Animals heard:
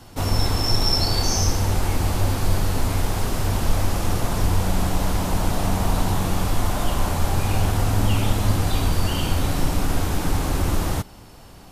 Black-throated Green Warbler, Ovenbird, Scarlet Tanager